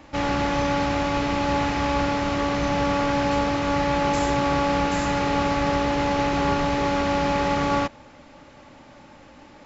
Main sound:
fan